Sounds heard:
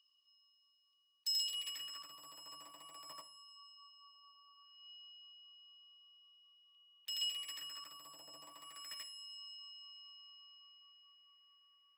telephone, alarm